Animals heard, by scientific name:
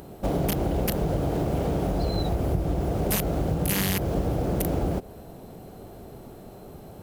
Kikihia muta